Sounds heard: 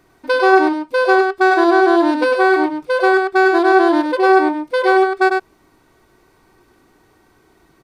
wind instrument and woodwind instrument, musical instrument, music